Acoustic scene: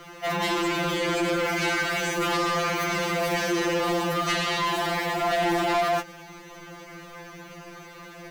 subway station